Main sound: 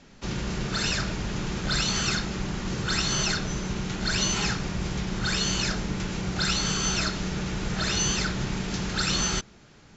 slide rail